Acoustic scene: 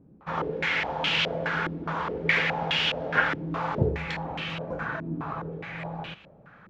restroom